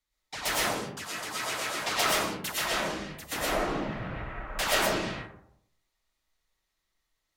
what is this
Classic laser shots for Retro space warfare.
explosion, gun, shooting, arcade, boom, retro, bang, blast, space, shoot, shot, laser, sci-fi, lazer, weapon